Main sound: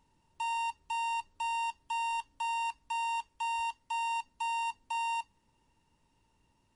alarm